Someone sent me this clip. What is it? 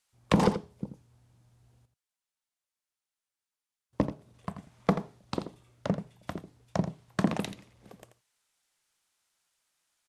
High-heeled shoe heavy weight